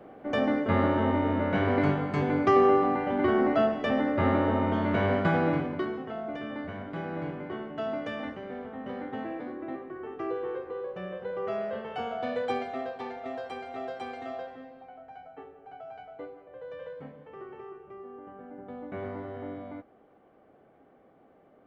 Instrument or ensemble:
solo piano